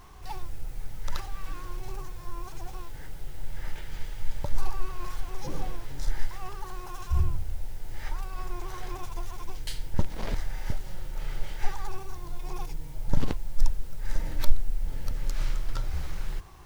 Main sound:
mosquito